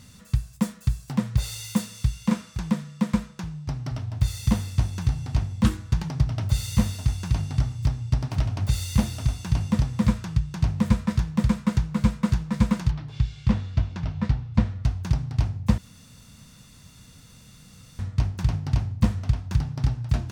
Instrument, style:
drum kit, jazz